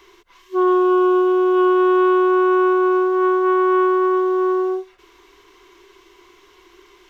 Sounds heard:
wind instrument and woodwind instrument, musical instrument, music